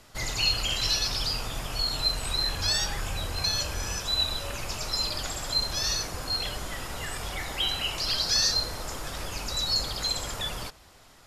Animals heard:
Gray-backed Camaroptera